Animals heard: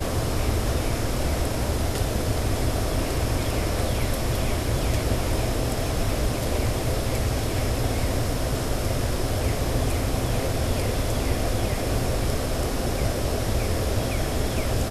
Northern Cardinal